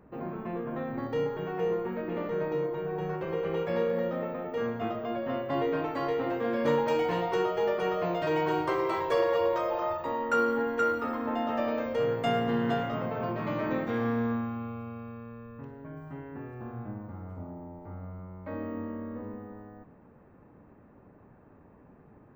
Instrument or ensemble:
solo piano